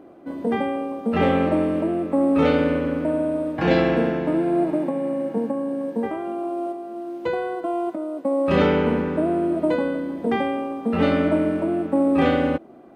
Genesis | Piano Chord Loop | Key: A Minor | BPM: 98
Filler, Studio, Piano, Short, Hip-Hop, Loop, Music, Vlog, Instrumental, FL, Chords, Tik-Tok, Background, Soundscape, RnB, Jazz, Background-Music